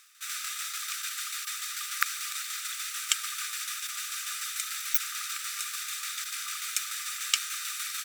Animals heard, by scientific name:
Poecilimon tessellatus